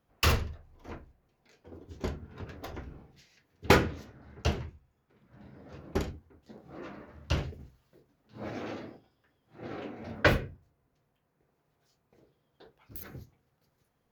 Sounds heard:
wardrobe drawer open close